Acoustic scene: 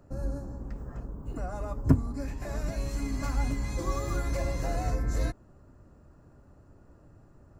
car